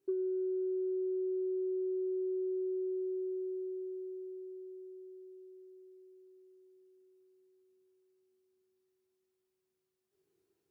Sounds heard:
mallet percussion, percussion, musical instrument, music